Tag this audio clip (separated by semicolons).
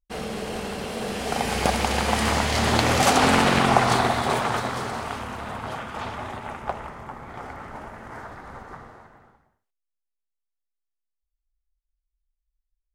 arrive; gravel; leave; van